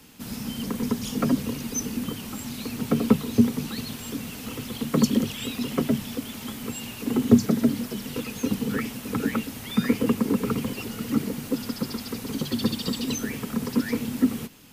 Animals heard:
Mariqua Sunbird, Slate-colored Boubou